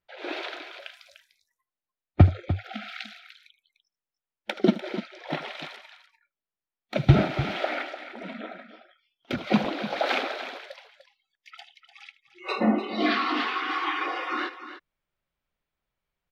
I threw some rocks in lake Camanhe while on vacation. they make sum sweet splashy sounds :) plush my toilet at the end